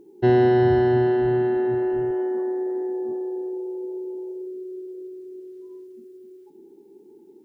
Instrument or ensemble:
harpsichord